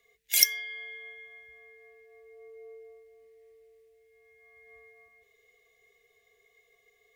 unsheathe sword anime like
unsheathe sword but Anime-like effect
anime, unsheathe, dreamlike, metal, samurai, knife, hit, desenvainar, medieval, impact, sword